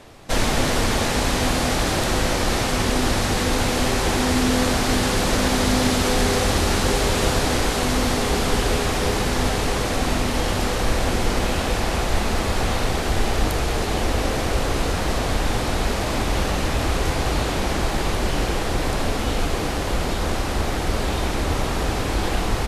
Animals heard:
Red-eyed Vireo